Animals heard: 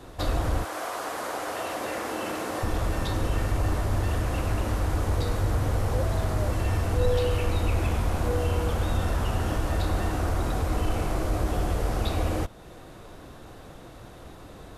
Red-winged Blackbird, unidentified bird